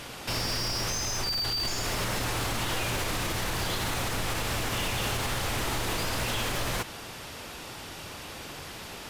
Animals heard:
Black-throated Green Warbler, Red-eyed Vireo